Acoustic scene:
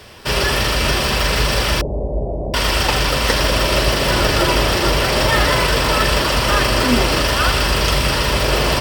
residential area